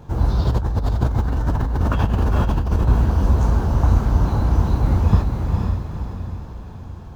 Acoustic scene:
park